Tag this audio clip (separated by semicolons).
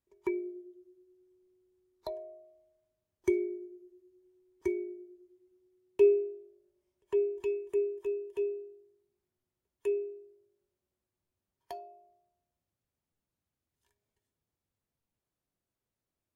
musical-instrument; instrument; african; toy; tone; thumb-piano; plucked